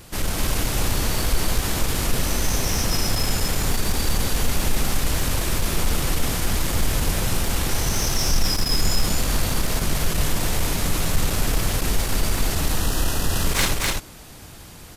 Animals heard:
Black-throated Green Warbler